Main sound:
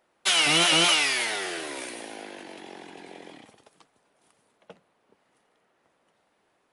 chainsaw